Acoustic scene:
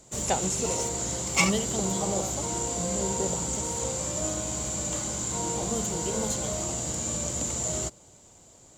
cafe